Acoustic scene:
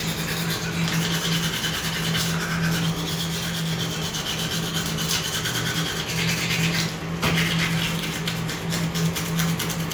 restroom